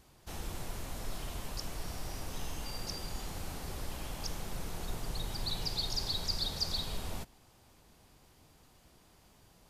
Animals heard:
Black-throated Green Warbler, Ovenbird, Red-eyed Vireo, Unknown Mammal